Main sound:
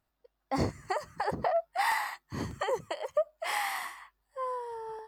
laughter